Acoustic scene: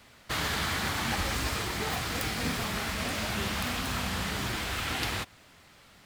park